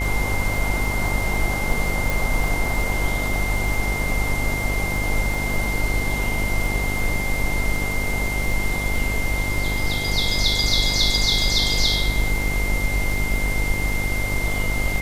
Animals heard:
Blue-headed Vireo, Ovenbird